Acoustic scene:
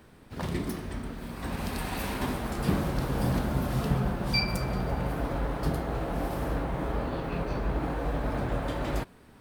elevator